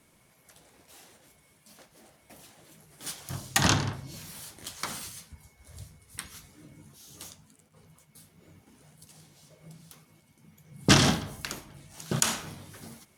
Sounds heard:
door open close, footsteps